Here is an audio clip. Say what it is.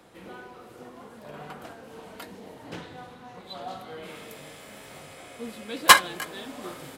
20141126 coffeedispenser H2nextXY
Sound Description: Münzeinwurf, Becher füllen
Recording Device: Zoom H2next with xy-capsule
Location: Universität zu Köln, Humanwissenschaftliche Fakultät, HF 216 (UG, Café Chaos)
Lat: 6.919167
Lon: 50.931111
Date Recorded: 2014-11-26
Recorded by: Saskia Kempf and edited by: Tim Meyer
Field-Recording, kitchen